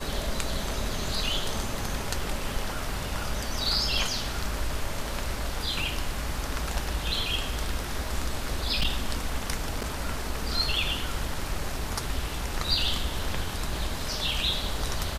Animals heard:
American Crow, Black-and-white Warbler, Chestnut-sided Warbler, Ovenbird, Red-eyed Vireo